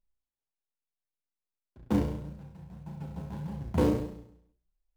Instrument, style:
drum kit, funk